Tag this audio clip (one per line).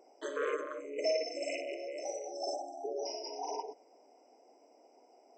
bpm
delay
distortion
loop
rhytmic